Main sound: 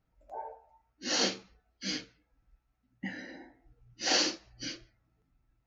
sniff